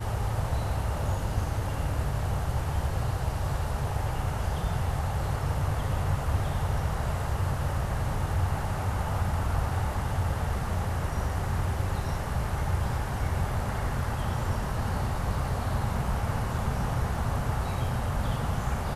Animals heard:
Gray Catbird